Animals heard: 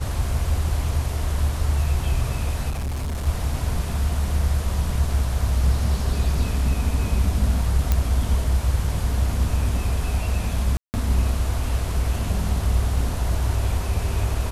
Tufted Titmouse